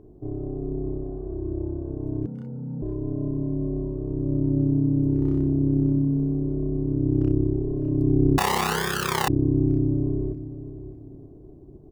a bass drone wich I made with serum and a bunch of effects